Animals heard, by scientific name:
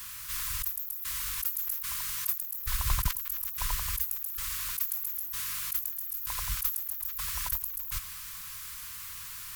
Ephippigerida areolaria